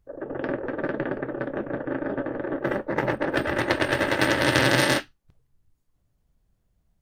Coin Spin - 5
money, pay, payment, buy, ding, metal, falling, shop, drop, move, finance, coins, coin, dropping, spinning, spin